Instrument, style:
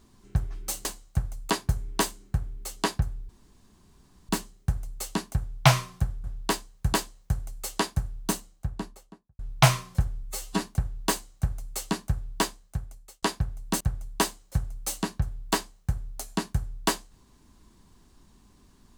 drum kit, latin